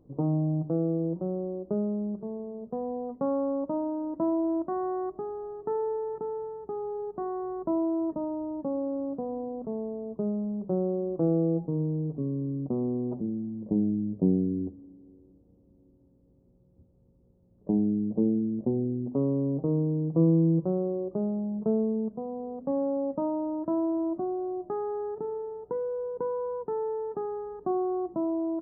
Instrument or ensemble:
electric guitar